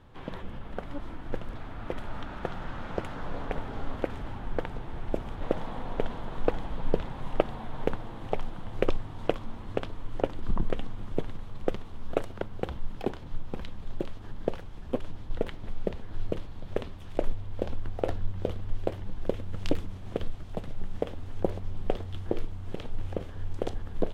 heels on city sidewalk
Sounds of a woman in heels walking down some marble steps then down the sidewalk at various speeds. This was recorded in the city of San Francisco on Chestnut street at 6pm.